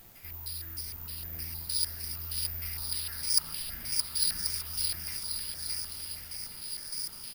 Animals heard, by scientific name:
Chorthippus brunneus